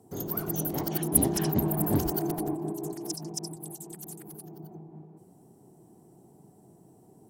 Mystical Creep
creep, landing, mystical, paranoia